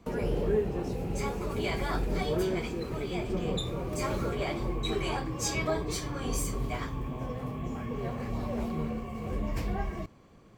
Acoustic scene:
subway